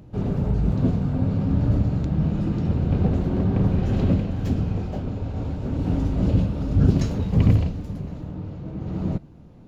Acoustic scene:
bus